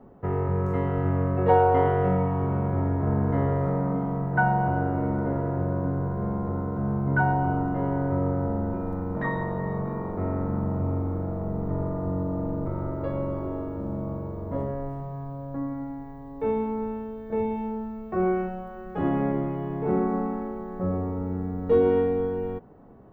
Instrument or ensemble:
solo piano